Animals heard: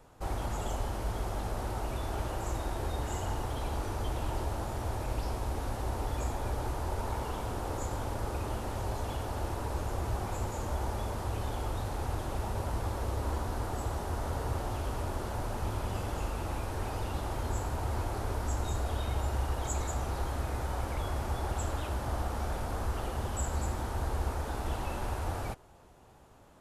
unidentified bird